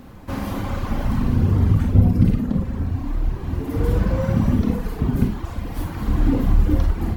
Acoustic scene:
bus